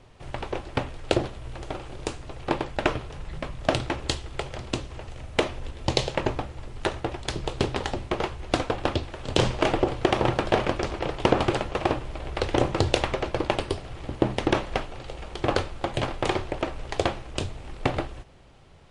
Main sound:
rain